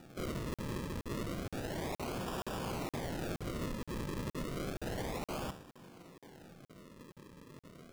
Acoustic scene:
subway